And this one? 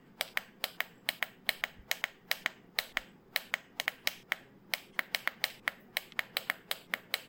Pressing the Button of a Mosquito Killer Racquet
Sound of pressing the push button switch of a mosquito racquet. Recorded using Xiaomi 11 Lite NE. Removed noise in Audacity.
Recorded by Joseph
button, click, item, mosquito-bat, press, push, racquet, short, switch, tech